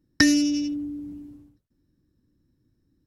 SanzAnais 62 D3 bzz
a sanza (or kalimba) multisampled with tiny metallic pieces that produce buzzs